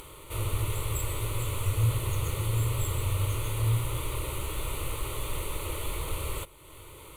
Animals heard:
Andean Emerald